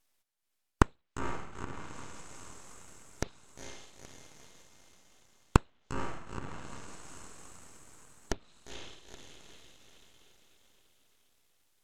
A rocker switch being swithched on and off.
click, domesticclunk, switches, electricity, electric, switch, rocker, off